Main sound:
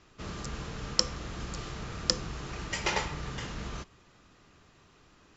valve